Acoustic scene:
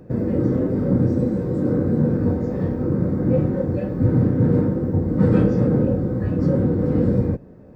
subway